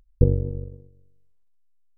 Percussive Hit 02 05
This sound is part of a series and was originally a recorded finger snap.
Recording gear:
sonar, spring, bounce, button, percussive, resonant, filtered, drum, percussive-hit, percussion, error